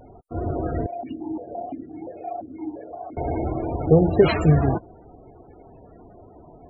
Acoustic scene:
subway